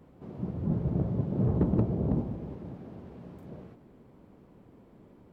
THUNDER Milano
3 massive Thunders recorded in Milano with Sennheiser short-gun and Zoom.
i like them so much so i like to share them.
enjoy
F.
rain, rumble, Thunder